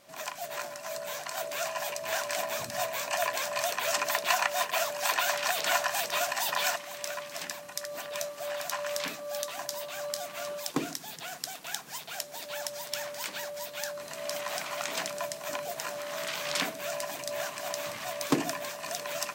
Soundscape Regenboog Abdillah Aiman Besal Otman
Belgium students from De Regenboog school in Sint-Jans-Molenbeek, Brussels used MySounds from Swiss students at the GEMS World Academy in Etoy, to create this composition.